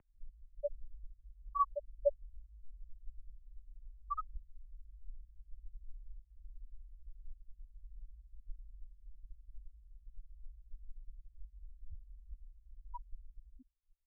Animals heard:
Blue Jay, Canada Goose, Red-winged Blackbird